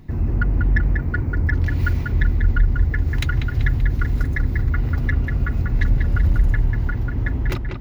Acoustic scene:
car